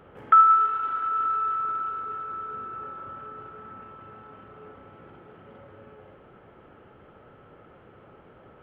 I couldn't find any real and free glockenspiel sounds,so I recorded my own on my Sonor G30 glockenspiel with my cell phone...then I manipulated the samples with Cubase.I hope you like them and do whatever you want with them!